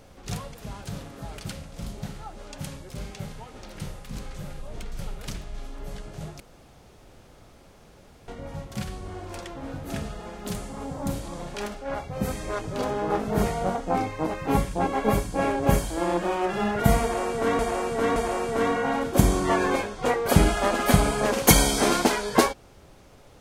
SCHÜTZENFEST MARCHING MUSIC PARADE Tascam DR-05
i wanted to escape the parade of our schützenfest, but suddenly i was in the middle of it...
i was amused of the looks of these guys and how they wondered "what the hell is that grey furry in his hand?" but no-one was hero enough to ask me ;)
well, the recording is a great one! but i guess i will never be that near to a marching parade again.
hopefully somehow useful for some of you!
sch, marching-band, tascam, drum, marching, parade, dr-05, tzenfest